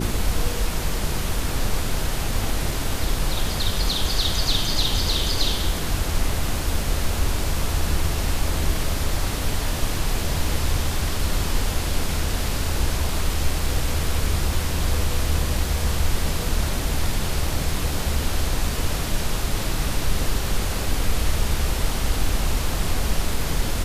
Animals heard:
Mourning Dove, Ovenbird